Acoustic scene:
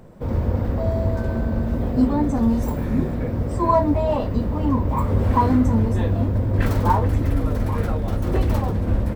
bus